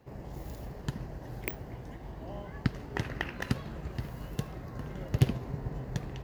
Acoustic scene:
park